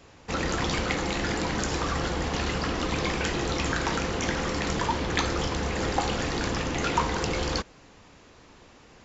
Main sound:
pump